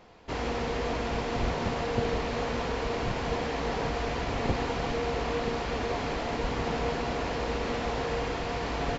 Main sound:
fan